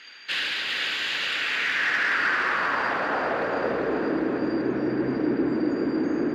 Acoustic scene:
street